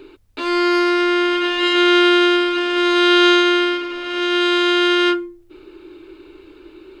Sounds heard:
bowed string instrument, musical instrument, music